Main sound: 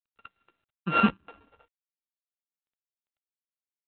sneeze